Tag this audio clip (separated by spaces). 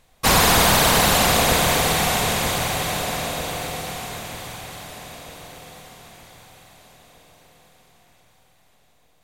sci-fi drive soundscape sound-design rumble future machine Room fx electronic dark futuristic energy effect spaceship deep bridge background hover space impulsion emergency pad noise engine ambient ambience drone starship atmosphere